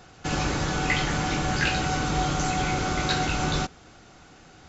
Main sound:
pump